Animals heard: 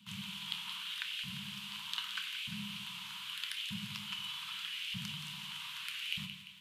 Hermit Thrush